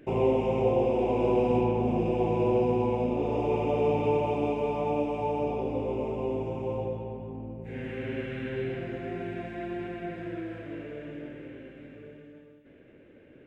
Musica de ambiente
Audio, Clase, Tarea